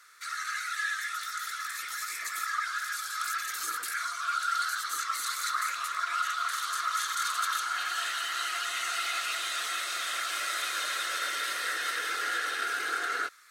Cappuccino coffee steamer throating. - 01-03
espresso machine steaming or frothing milk, (was ment for a malfunction machine in the movie)